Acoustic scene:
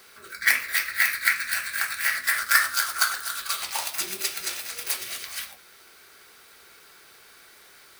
restroom